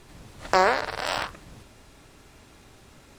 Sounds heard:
fart